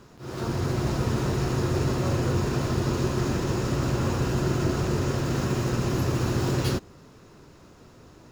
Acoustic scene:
bus